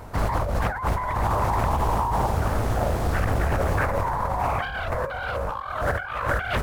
sled dogs distant howling
howling, sled, dogs, distant